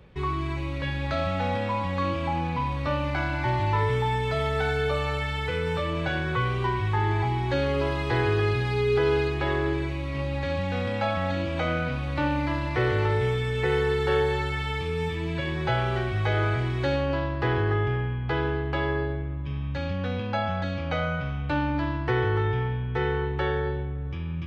sexy funk + strings & piano
It starts as sexy funk, turns into sad piano, and goes back to a mixture of both. Is this something people crave for? I don't know.
This is a part of a song from a soundtrack (51 songs, 2+ hours of music) I made to The Legend of Zelda - Ocarina of Time. Yes, that game already has a soundtrack, but I made a new one.